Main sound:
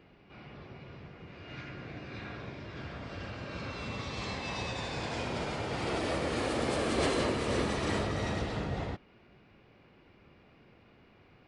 airplane